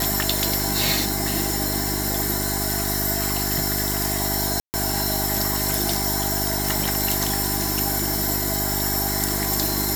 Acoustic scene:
restroom